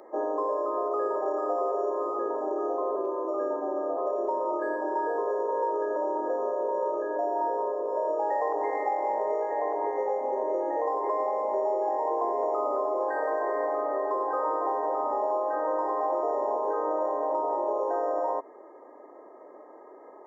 Generative Ambient Sine Bells [100bpm] [D Sharp Major]
free, meditative